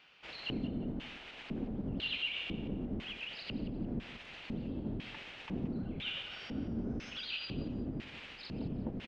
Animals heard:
Black-throated Green Warbler, Red-eyed Vireo